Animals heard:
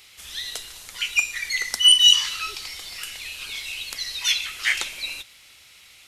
Hawaii Amakihi, Iiwi